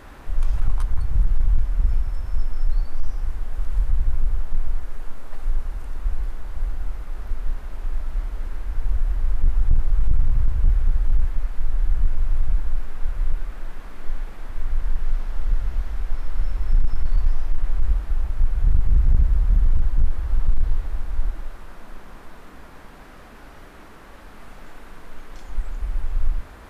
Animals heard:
Black-throated Green Warbler, Blackburnian Warbler